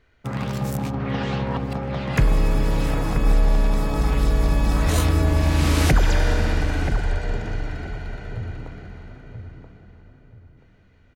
What a dramatic mystery theme would sound like in the year 2100.
Created using sampling, analog synthesis, and granular synthesis.